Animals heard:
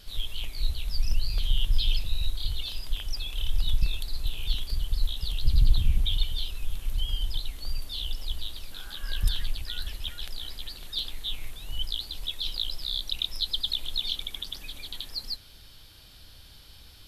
Erckel's Francolin, Eurasian Skylark